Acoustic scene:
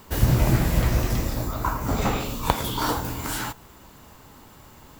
elevator